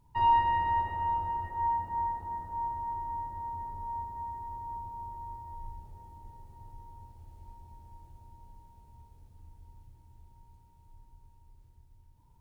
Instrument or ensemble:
grand piano